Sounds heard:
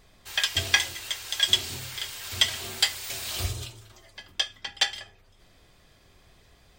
cutlery dishes, running water